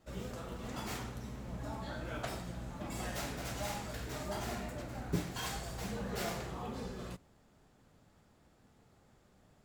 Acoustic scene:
restaurant